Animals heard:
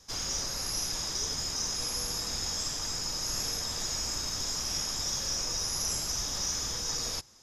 Amazonian Motmot, Speckled Chachalaca